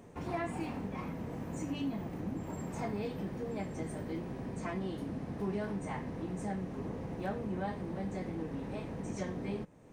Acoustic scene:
bus